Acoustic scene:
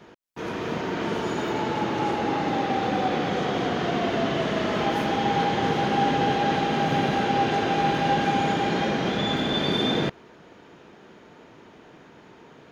subway station